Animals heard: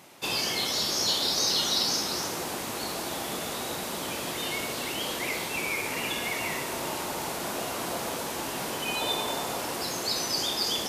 Common Yellowthroat, Eastern Wood pewee, Indigo Bunting, Ovenbird, Rose-breasted Grosbeak, Wood Thrush